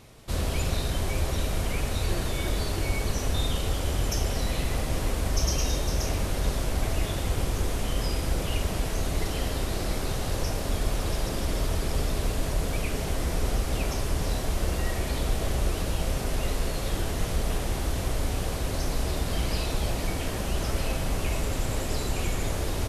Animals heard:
Gray Catbird, unidentified bird